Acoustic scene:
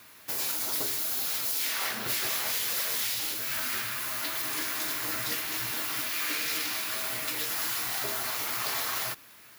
restroom